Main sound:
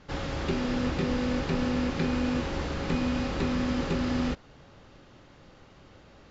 slide rail